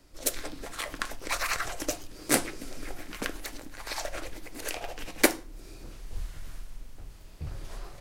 Cleaning Teeth
Tooth Brushing Sound.
brush, brushing, cleaning, teeth, tooth, toothbrush